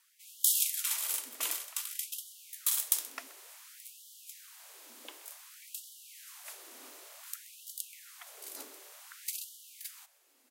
Kochendes Wasser auf Herd
this crackling noise came when some hot water got out of the pot while i was cooking water for my noodles :) sounds a little bit like electricity though